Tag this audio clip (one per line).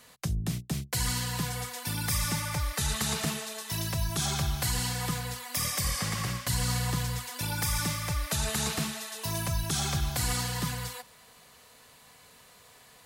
120
Acoustic
Backing
Bass
BPM
Drums
Electro
Free
Guitar
Loops
Music
Rhythm
Rock
Synthesizer